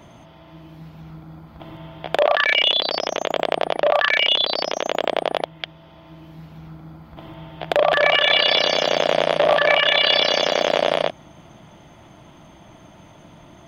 Using an analog "buttset" or test-set telephone, clipping the leads from an EXFOMAXTESTER device and hearing the tones from testing a line, at a terminal/crossbox location (roadside).
Cut some low frequencies and added 2s, 5s, then 3s digital-delay effects automated and a reverb effect.